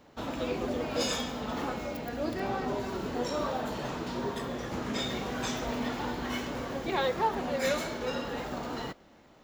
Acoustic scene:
crowded indoor